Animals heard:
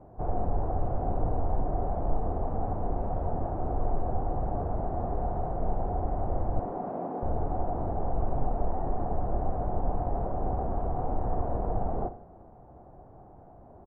Black-throated Blue Warbler, Ovenbird, Red-eyed Vireo